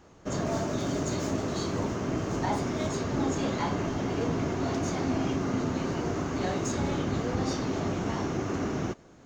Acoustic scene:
subway